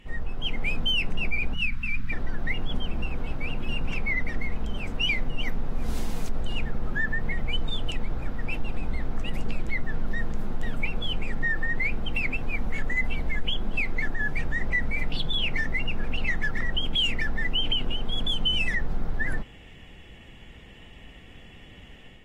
Birds Nature Forest
Birds, Forest, Nature